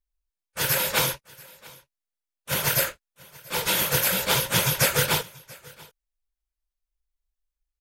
Multiple gasping breath sounds in a rhythmic pattern